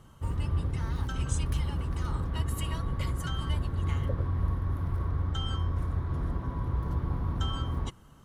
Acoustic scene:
car